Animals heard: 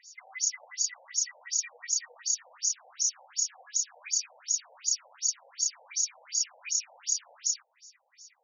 Black-faced Antthrush, Buff-breasted Wren, Gray-fronted Dove, Ruddy Pigeon, Rufous-fronted Antthrush, Spot-winged Antshrike